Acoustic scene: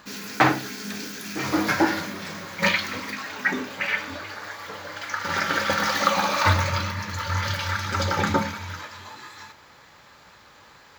restroom